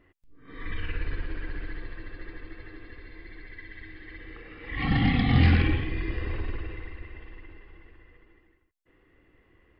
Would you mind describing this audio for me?
Beast Roar lvl3
Monster, beast, demon, growl, lion, roar, voice